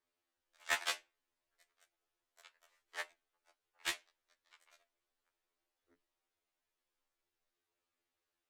Shotgun cocking
This was recorded with an H6 Zoom recorder at home using a BB gun modelled after a pump action shotgun as I rechambered it at various speeds.
reloading, shotgun, gun, rechamber, cock, cocking, weapon, OWI, firearm, loading